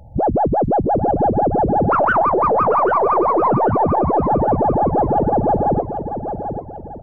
Violin thru FX pedal
Violin through filter fx on Line 6 pedal.
synth, noise, violin, ambient, filter